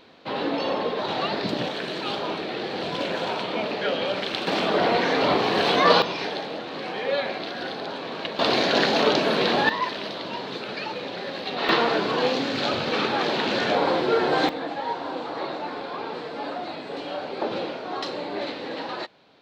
Restaurant ambience in an open air restaurant with four other restaurants next to it.